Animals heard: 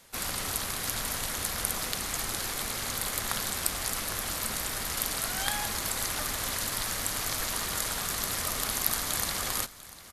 Wood Duck